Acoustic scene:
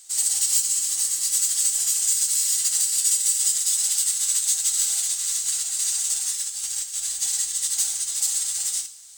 kitchen